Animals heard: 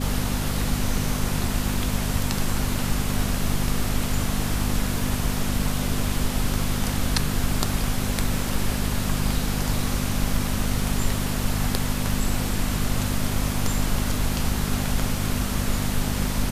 Black-throated Blue Warbler